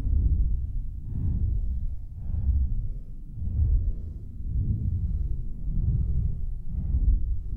helicopter fx2
some fans I got with the h4n
sounds, fx, fan, helicopter